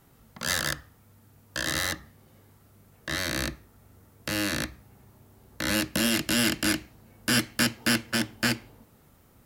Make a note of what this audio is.
sounds produced rubbing with my finger over a polished surface, my remind of a variety of things
door, groan, grunt, screeching